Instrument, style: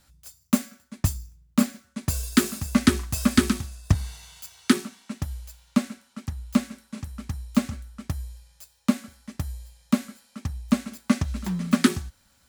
drum kit, funk